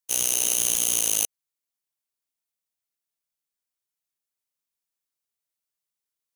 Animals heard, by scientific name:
Tettigonia caudata